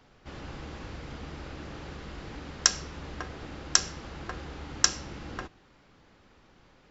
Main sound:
valve